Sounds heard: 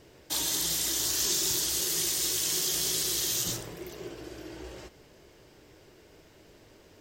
running water, toilet flushing